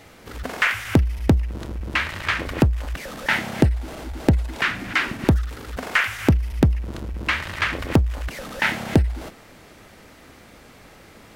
lo-fi idm
beat distrutti e riassemblati , degradazioni lo-fi - destroyed and reassembled beats, lo-fi degradations